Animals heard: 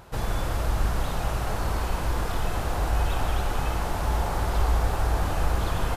Red-breasted Nuthatch, Red-eyed Vireo